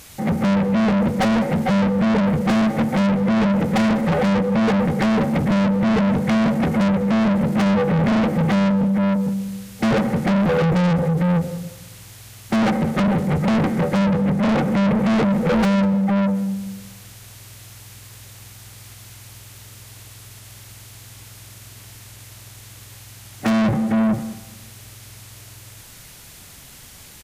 Testing the DS-40 in various USB class settings to determine if the unit can work as a cheap USB interface. I have the guitar and gear volume settings as low as possible to keep it from clipping but it's seriously limiting the tone and dynamics.